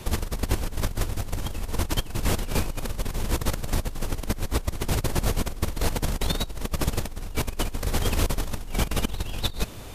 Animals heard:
American Robin, Hermit Thrush, Ovenbird, Purple Finch